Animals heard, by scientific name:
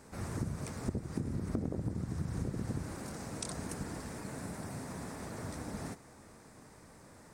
Yoyetta celis